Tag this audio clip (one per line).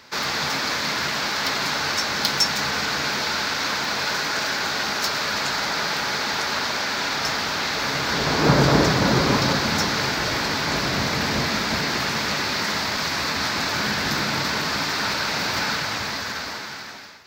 field-recording
thunderstorm
lightning
rain
thunder
weather
rainstorm
wind
nature